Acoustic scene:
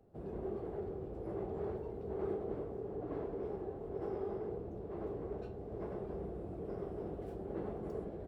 subway